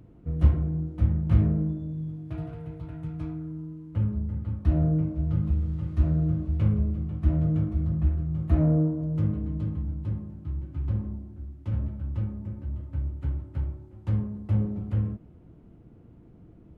Tokyo - Steel Drums
Be lying if I said this was hi-fi. Me in a Tokyo drum museum improvising on an instrument I've never played before. Very few single hits but some loopable stuff maybe. There is some outside noise at times but nothing too bad. Been slightly eq'd and compressed in Ableton. Recorded in May 2008 on a Zoom H4.